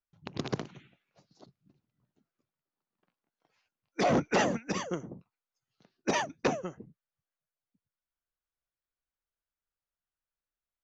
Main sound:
cough